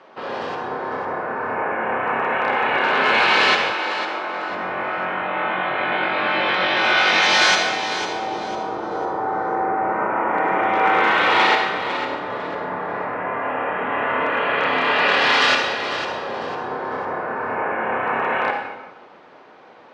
Build Up Tune
A tune that builds up an anxious atmosphere.
anxious, atmos, atmosphere, background-sound, creepy, drama, dramatic, Gothic, haunted, hell, horror, macabre, nightmare, phantom, scary, sinister, spooky, terror, thrill, weird